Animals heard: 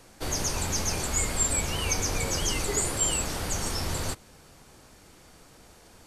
Chestnut-capped Brushfinch, Yellow-backed Oriole